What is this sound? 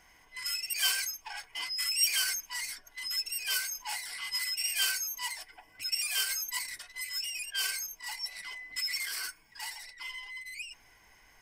Meat Grinder04M
I recorded these sounds made with a toy meat grinder to simulate a windmill sound in an experimental film I worked on called Thin Ice.Here is some medium speed squeaking.
416, metal, mono, squeaking, using, dat, recorded, toy